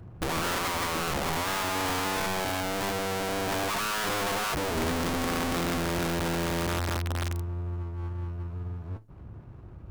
Cardboard tube from Christmas wrapping paper recorded with Behringer B1 through UB802 to Reaper and edited in Wavosaur. Edit in your own loop points if you dare. Low, loose lipped version.